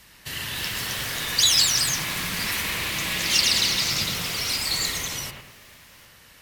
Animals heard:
Speckled Mousebird